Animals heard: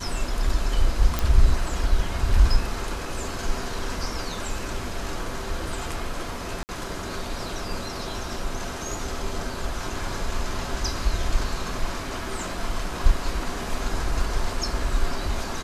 Rufous-collared Sparrow